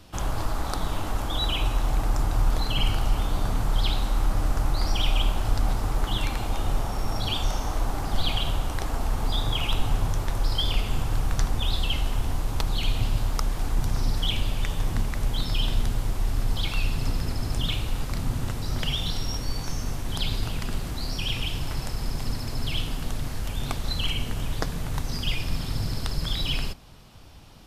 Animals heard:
Black-throated Green Warbler, Pine Warbler, Red-eyed Vireo